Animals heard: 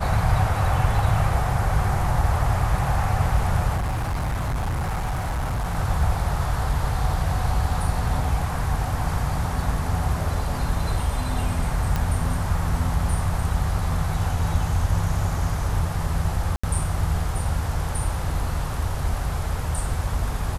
Veery, unidentified bird